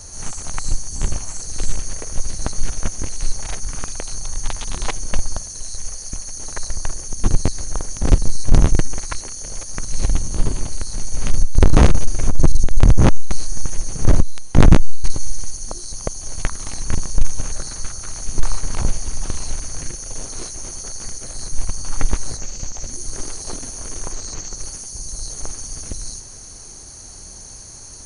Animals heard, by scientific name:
Leptodactylus latrans